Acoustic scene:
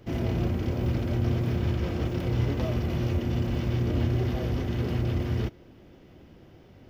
subway